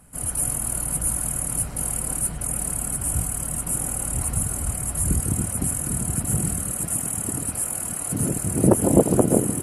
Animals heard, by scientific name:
Atrapsalta furcilla